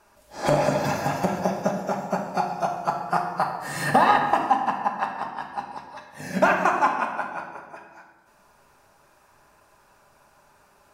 Evil Laugh 3
Evil, Crazy Laughing from Deep voiced Man
Guy, Laughter, Evil, Mad, Villain, Deep, Free, Villainous, Bad, Laugh, Man, Crazy